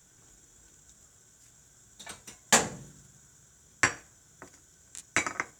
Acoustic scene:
kitchen